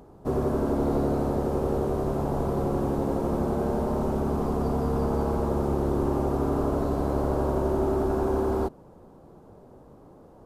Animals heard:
Hermit Thrush, Magnolia Warbler, Yellow-rumped Warbler